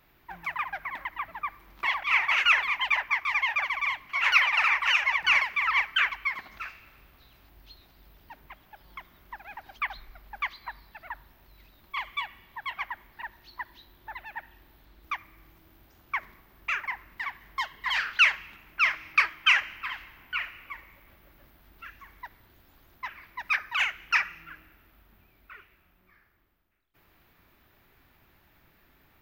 Naakka, naakkaparvi / Jackdaw, a small flock of jackdaws at the ruins, some insects and small birds in the bg, autumn (Corvus monedula)
Pieni parvi naakkoja ääntelee raunioilla. Taustalla vähän muita lintuja, jokunen hyönteinen. Syksy. (Corvus monedula)
Paikka/Place: Suomi / Finland / Raasepori
Aika/Date: 24.09.1996